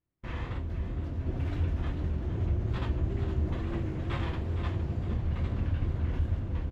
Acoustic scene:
bus